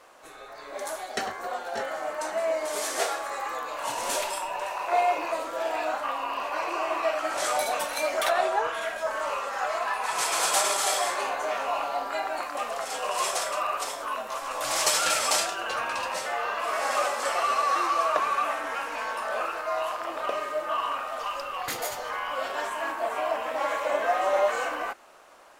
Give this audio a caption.
bar with opera
The sound is like in a bar in Spain with background a man singing opera like a radio.
bar, people